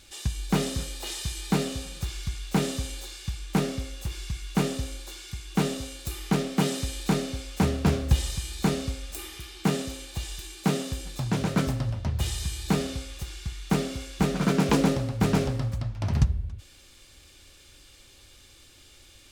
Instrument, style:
drum kit, rock